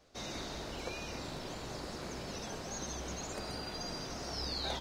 Morning in Tingo, Peru, rooster
Early Morning in Tingo, a small village in the Northern Andes of Peru.